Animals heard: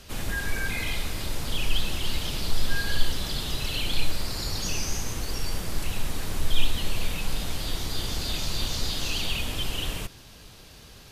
Black-throated Blue Warbler, Blue Jay, Brown Creeper, Eastern Wood pewee, Ovenbird, Red-eyed Vireo, Wood Thrush